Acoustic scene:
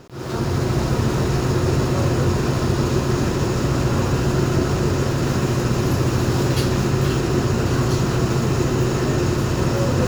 bus